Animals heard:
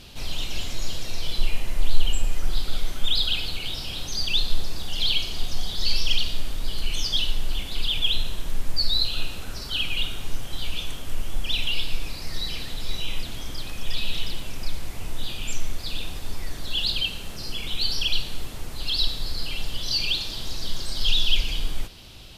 American Crow, Black-and-white Warbler, Chestnut-sided Warbler, Ovenbird, Red-eyed Vireo